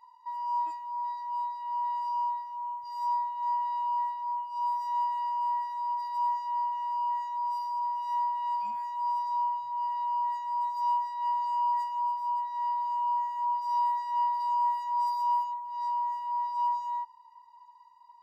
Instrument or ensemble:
wine glasses